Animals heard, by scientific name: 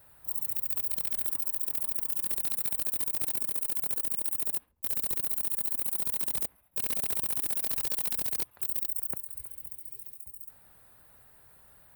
Tettigonia viridissima